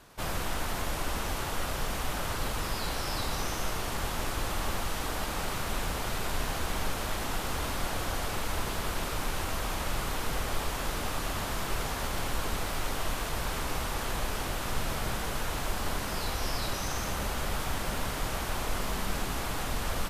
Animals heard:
Black-throated Blue Warbler